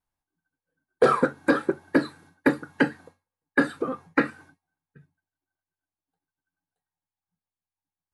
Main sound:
cough